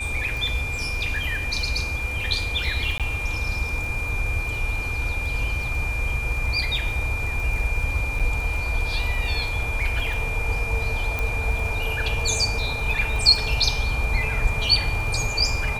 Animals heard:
Common Yellowthroat, Eastern Towhee, Gray Catbird